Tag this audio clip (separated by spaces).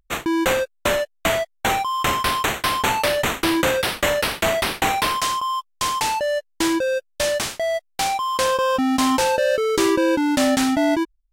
Pixel loop